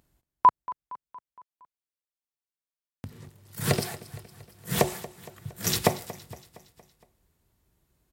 Chopping onion
catering, empty, field-recording, kitchen, sink, stereo, water